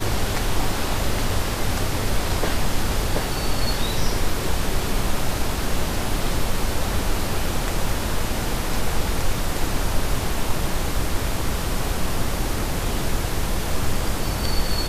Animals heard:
Black-throated Green Warbler